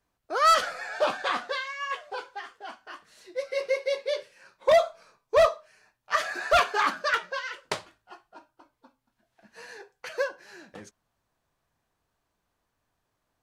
maniac joker evil crazy stupid dumb man laugh laughter CLIPPED
laugh, crazy, dumb, evil, joker, laughter, man, maniac, clipped, stupid